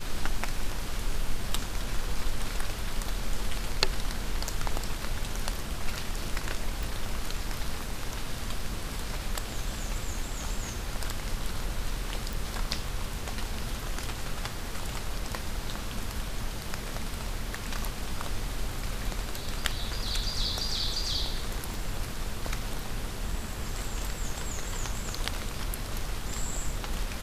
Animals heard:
Black-and-white Warbler, Cedar Waxwing, Ovenbird